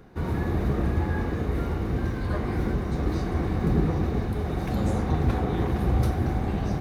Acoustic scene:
subway